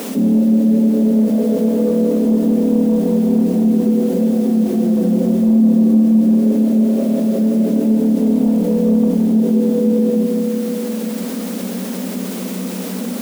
Dark Cave Background 2
A second dark ambient background sfx sound creating a mysterious feeling for your game. Perfect for cave, dungeon, horror, creepy, etc.
Looping seamless.